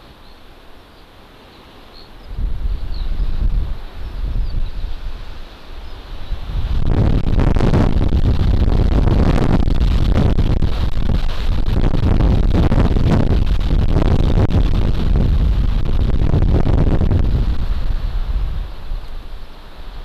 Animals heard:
Eurasian Skylark